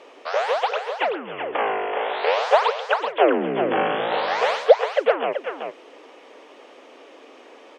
Indigenous-3 LOOP
This is an experimental loop from the production of song recording "Indigenous Creature" and remains unused. It originates from our own playing of hand drum then highly FX'd.
Hearing is seeing
drums, Rhythm, loop, electronic